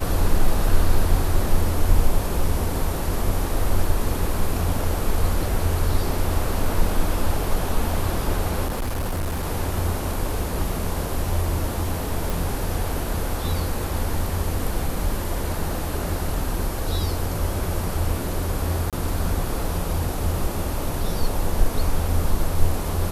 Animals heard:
Hawaii Amakihi